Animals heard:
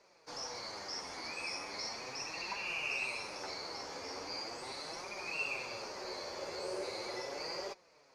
Spot-winged Antshrike